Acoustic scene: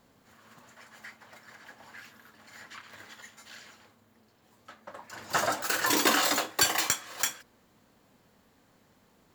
kitchen